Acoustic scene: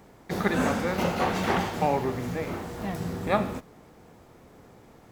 cafe